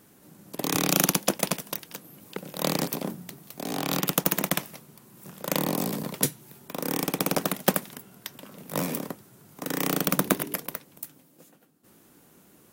Rope Cracking
A sound I created by moving a chair that closely resembles the cracking of a rope in tension.